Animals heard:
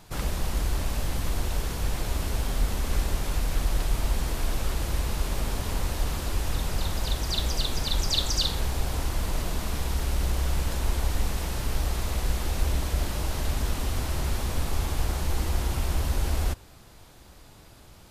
Ovenbird